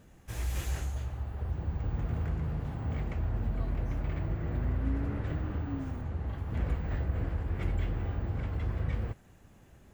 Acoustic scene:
bus